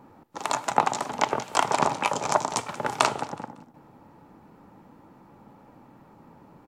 Dice sounds I made for my new game.